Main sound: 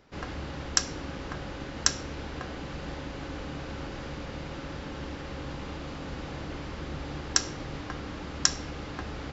valve